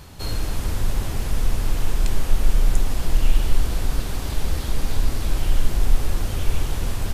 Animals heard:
Eastern Wood pewee, Ovenbird